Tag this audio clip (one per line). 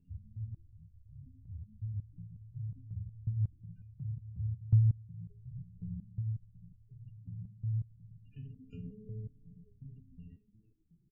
metal
bass
drone
scrape